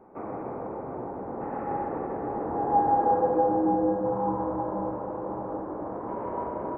SRS Horror Tonal Ambient Ghosts
A rusted gate from Goa, India thrown into a sampler and processed in Ableton Live.
Ambient, Horror, Paranormal, Thriller